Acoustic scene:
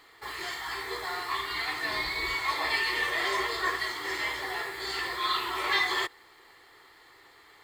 crowded indoor